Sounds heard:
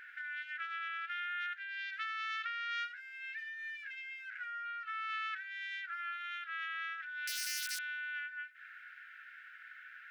trumpet, brass instrument, musical instrument, music